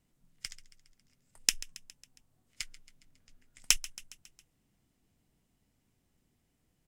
noise of a cigarette lighter, recorded using Audiotechnica BP4025, Shure FP24 preamp, PCM-M10 recorder
cigarette, clipper, collection, disposable, flame, gas, ignition, lighter, smoking, spark, tobacco, zippo